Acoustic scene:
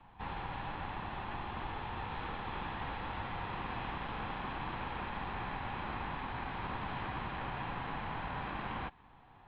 subway station